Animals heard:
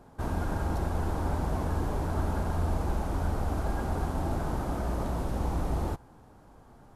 Canada Goose